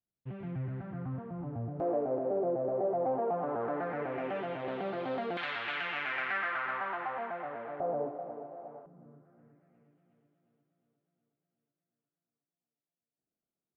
This soundwave is the synthesis of a guitar and a piano, both run through heavy distortion, and looped.